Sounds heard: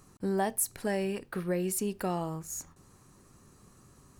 female speech and woman speaking, speech, human voice